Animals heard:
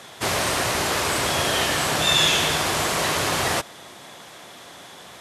Blue Jay